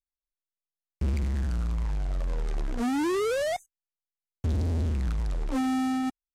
Slider 140bpm
8-bit, awesome, chords, digital, drum, drums, game, hit, loop, loops, melody, music, sample, samples, sounds, synth, synthesizer, video